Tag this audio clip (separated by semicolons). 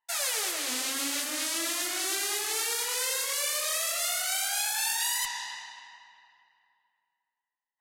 179BPM; Bass; Beat; DnB; Dream; Drum; DrumAndBass; DrumNBass; Drums; dvizion; Fast; Heavy; Lead; Loop; Melodic; Pad; Rythem; Synth; Vocal; Vocals